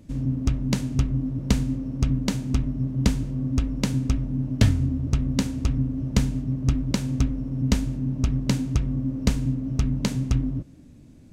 creepy drum
Used Ableton to make a halloween track here is a drum sample
beat, creeby, drum, halloween, scary, wierd